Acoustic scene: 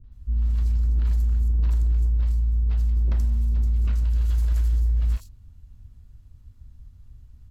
restroom